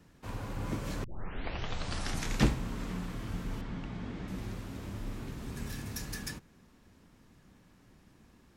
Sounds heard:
window open close